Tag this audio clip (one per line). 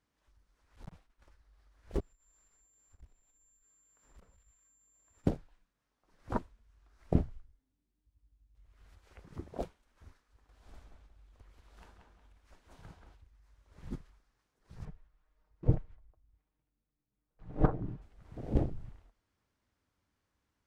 bed
covers
flap
flapping
usi-pro